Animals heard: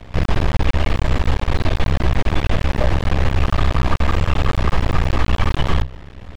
Blue-headed Vireo, Cedar Waxwing, Yellow-bellied Sapsucker